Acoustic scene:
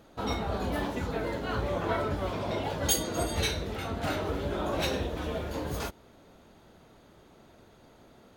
restaurant